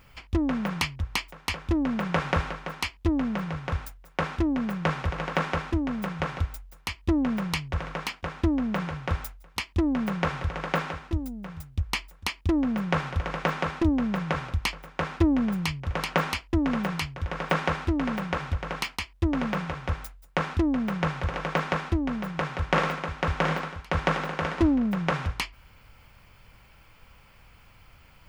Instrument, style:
drum kit, latin